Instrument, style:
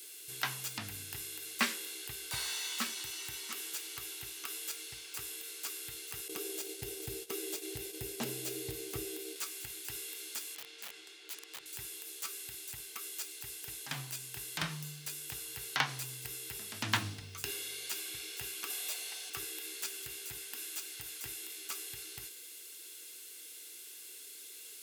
drum kit, latin